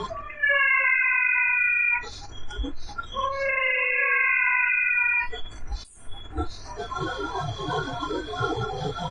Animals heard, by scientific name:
Physalaemus albonotatus